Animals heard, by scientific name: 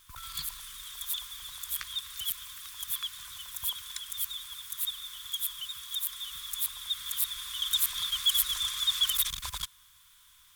Antaxius spinibrachius